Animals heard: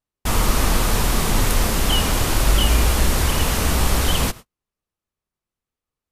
American Robin